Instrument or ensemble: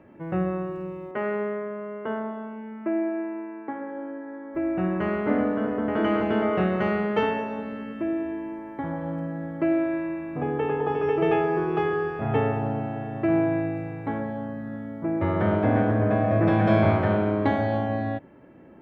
solo piano